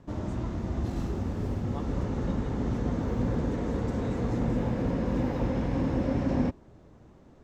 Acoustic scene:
subway